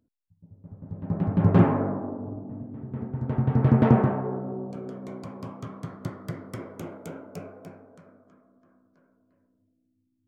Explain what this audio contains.
Success! Quest Complete! (RPG Sound)
Supposed to be a success notification in a role playing video game.
Based on
adventure, battle, chant, complete, completed, completion, danger, drum, drums, fanfare, game, level-up, levelup, notification, quest, role-playing-game, rpg, success, video-game, war, warning